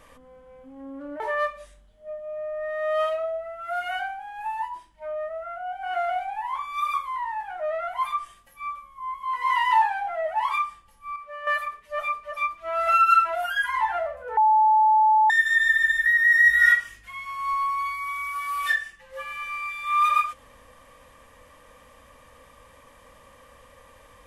recorded with a zoom H2N
girl playing the german flute
music, playing, classical, flute, tranverse, german, musician